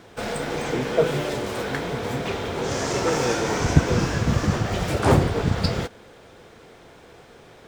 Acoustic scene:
subway